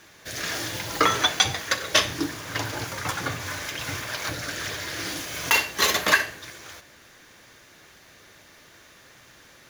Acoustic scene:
kitchen